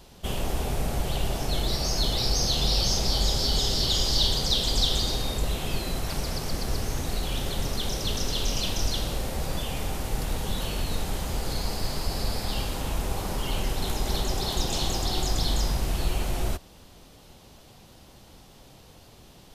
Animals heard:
Black-throated Blue Warbler, Common Yellowthroat, Eastern Wood pewee, Ovenbird, Pine Warbler, Red-eyed Vireo